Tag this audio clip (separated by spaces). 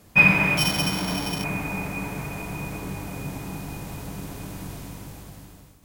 string piano sustain detuned